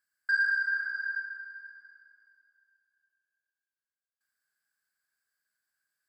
archi sonar 01
I created these pings to sound like a submarine's sonar using Surge (synthesizer) and RaySpace (reverb)
ping, pong, sonar, sub, submarine, synth, synthesized